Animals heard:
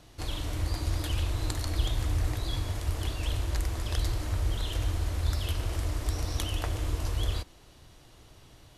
Eastern Wood-Pewee, Red-eyed Vireo